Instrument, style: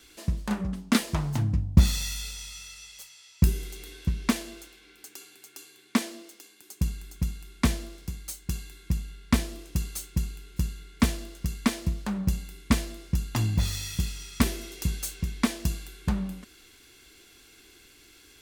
drum kit, pop